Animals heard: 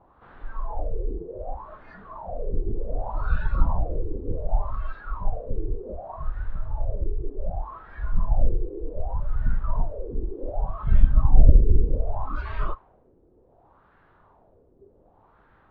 Hawaii Amakihi